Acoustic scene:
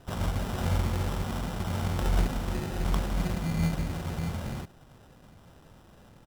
elevator